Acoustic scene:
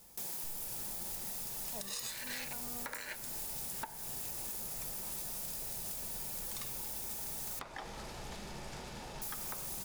restaurant